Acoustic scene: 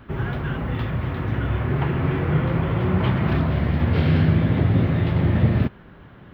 bus